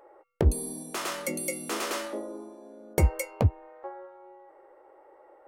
A metallic percussion loop over a chord progression in C major on piano. Perfect for your Blue Man Group cosplay!
drum-loop, piano, percussion-loop